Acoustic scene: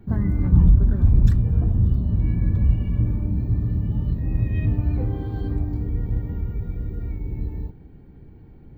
car